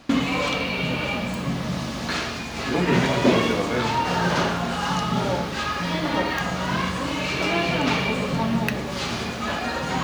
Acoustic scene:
crowded indoor